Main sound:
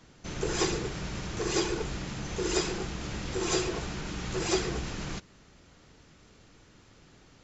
slide rail